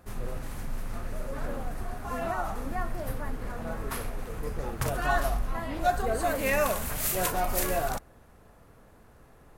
Soundscape Field Recording for the Music and Audio Module 2014, in the Communication & Media Program at the University of Saint Joseph - Macao SAR, China.
The Students conducting the recording session were: Leonardo Oliveira, Jessica Lo, Joana San Jose